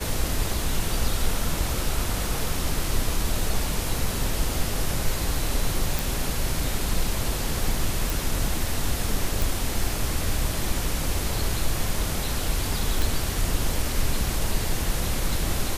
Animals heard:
Common Yellowthroat, Red Crossbill